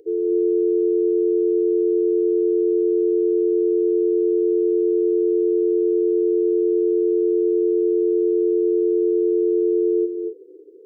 Dial Tone
Tone generated on a landline phone when phone line is active and ready for use. Created from scratch using signal generators.